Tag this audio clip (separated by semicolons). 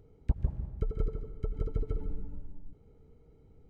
alien; bwah; design; laser; pop